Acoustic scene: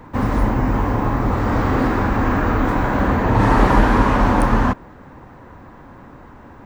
elevator